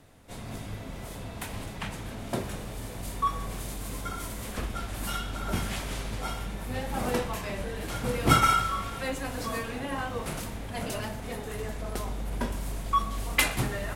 ambiance sonore magasin près de la caisse
sound in a market en spain with people, sound of bottle, money, sound machines, walking people.